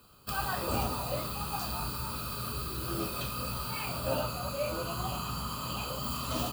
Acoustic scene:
kitchen